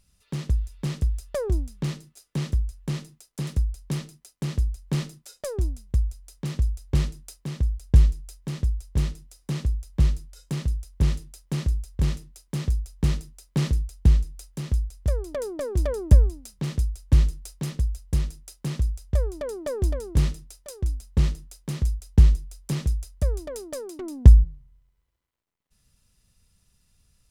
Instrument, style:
drum kit, latin